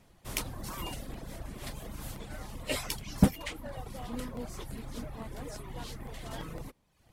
On the bus #3
The third field-recording while I was on the bus. Recorded with Zoom H2N. No editing done.
ambience, transportation, public, field-recording, bus